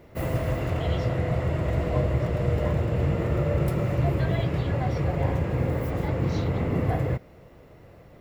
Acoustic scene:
subway